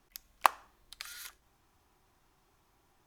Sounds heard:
camera, mechanisms